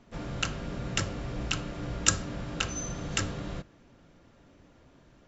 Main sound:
valve